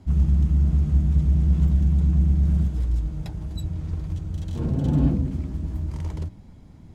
1950 Ford Mercury interior ignition and cruise with revs
Recorded on Zoom H4N with Rode NTG-3.
The sound a vintage 1950 Ford Mercury car with v8 engine cruising and revving recorded from inside. Occasional voices towards the end.
50s, cruise, rev, car, engine, drive-by, drive, mercury, ignition, 1950, auto, ford, start, vehicle, vintage, v8, hotrod, automobile